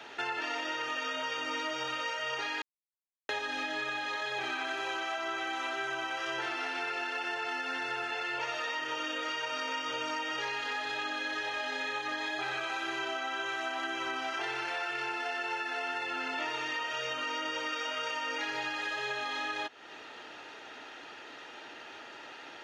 Kazoo synth loop 006 wet 120 bpm version 3
synth, bpm, kazoo, 120bpm, loop, 120, synthetyzer